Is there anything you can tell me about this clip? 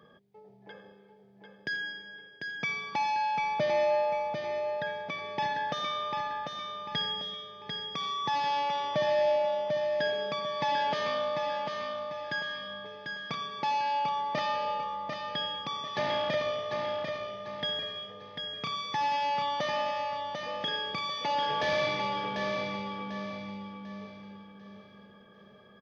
Atonal Electric Guitar Riff
Hitting the strings with metallic mallets which that makes the guitar sound more sharp and percussive. Suitable for 20th century music, Hip Hop, Downtempo, Expirimental etc. Running at 90bpm
89, 90bpm, atonal, Downtempo, dr05, emag, Expirimental, Hip, Hop, marshall, se, ss, tascam, tonelab, vox